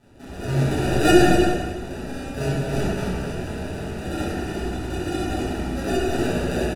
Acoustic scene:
restaurant